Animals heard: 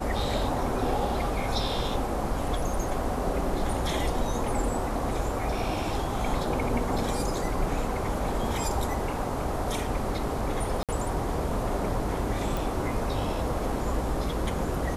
Common Grackle, Red-winged Blackbird, unidentified bird